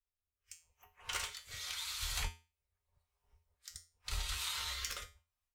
CD Holder Open and Close
Opening and closing my PC cd holder.
tray, open, close, cd, computer, holder, high-quality, pc